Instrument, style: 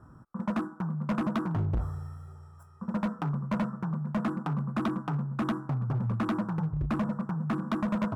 drum kit, soul